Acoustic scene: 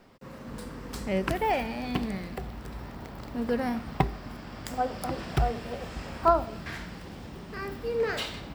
cafe